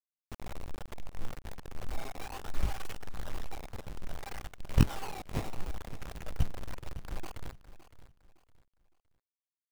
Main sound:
mosquito